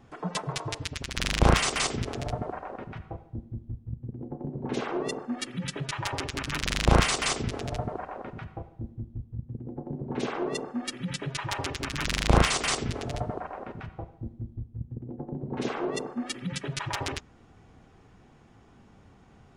Hidden Track #4
All sounds and samples are remixed by me. A idea would be using this sound as a hidden track that can be heard on some artists music albums. e.g. Marilyn Manson.
hidden, noise, voice, processed, alien, experimental, end, track, ambience, distortion, electric, atmosphere, electronic, weird, effect, vocoder, sample